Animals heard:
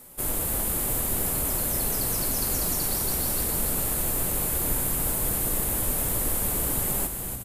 Nashville Warbler